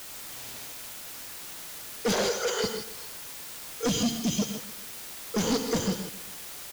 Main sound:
cough